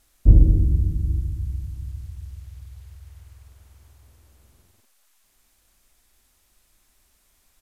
Symphonic Concert Bass Drum Vel34
Ludwig 40'' x 18'' suspended concert bass drum, recorded via overhead mics in multiple velocities.
orchestral, bass